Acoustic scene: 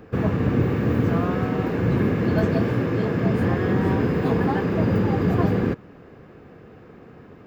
subway